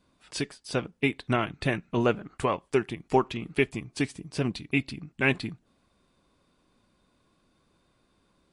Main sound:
speech